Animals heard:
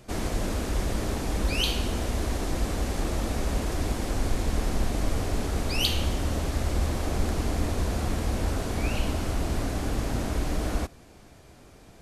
Great Crested Flycatcher